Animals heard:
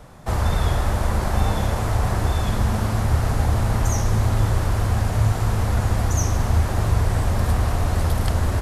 Blue Jay, Eastern Kingbird